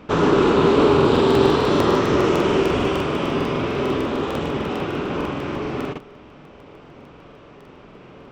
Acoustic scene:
street